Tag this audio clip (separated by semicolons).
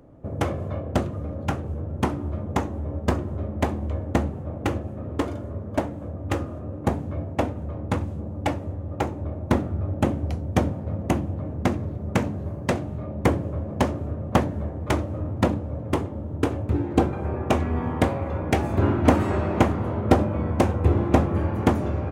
piano; fx; sound; acoustic; sound-effect; effect; soundboard; industrial; horror